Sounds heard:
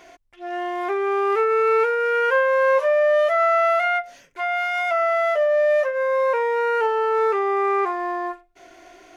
wind instrument and woodwind instrument, musical instrument, music